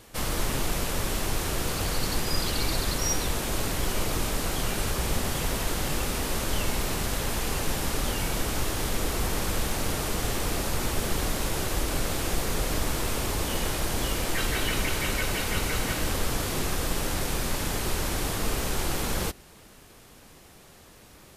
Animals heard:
American Robin, Steller's Jay, Townsend's Warbler